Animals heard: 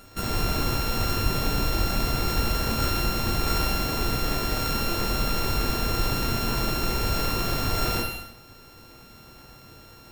American Robin